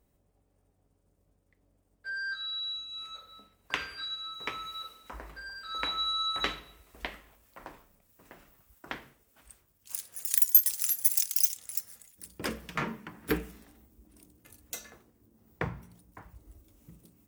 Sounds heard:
bell ringing, door open close, footsteps, keychain